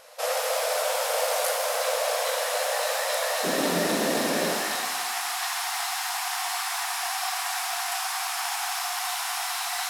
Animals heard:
Northern Cardinal